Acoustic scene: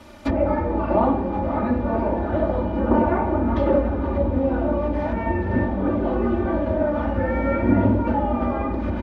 cafe